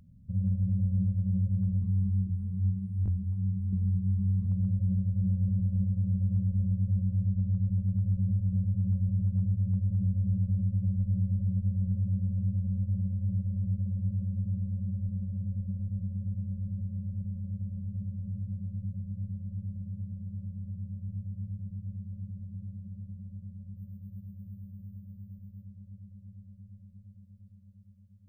I love the sound of a struggling heavy freight train pulled by two to three powerful diesel locomotives. I have no own records (yet), so I tried to make something with my simple equipment. Yes, you are right, you hear clearly that it's not a genuine train. Waite and see, one day you'll swear I recorded a true train......
car, diesel, engine, freight, locomotive, railroad